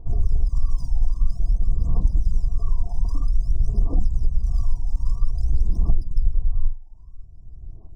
wash hands razor
hands, razor, wash